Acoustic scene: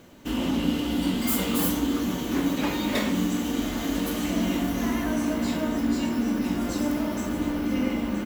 cafe